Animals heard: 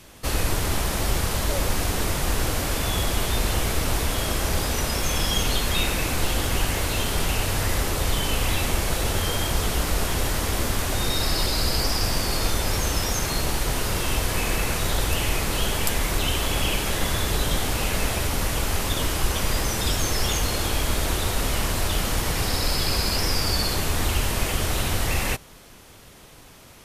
Black-headed Grosbeak, Hermit Thrush, Hermit Warbler, Orange-crowned Warbler